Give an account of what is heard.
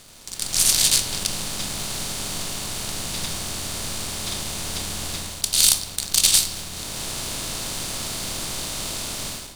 Handling Coins 3
money, coins, hands